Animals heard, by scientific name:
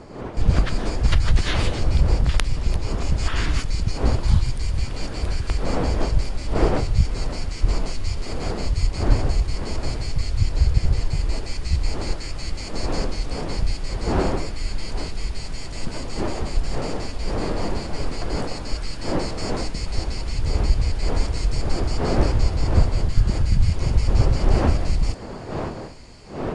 Cicada orni